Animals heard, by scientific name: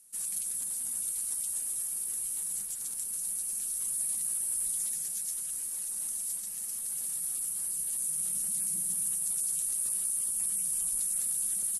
Platypedia putnami